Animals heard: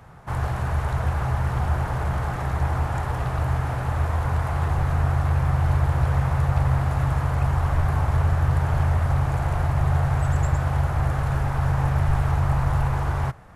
Black-capped Chickadee